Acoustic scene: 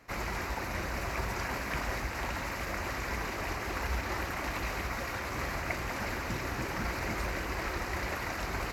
park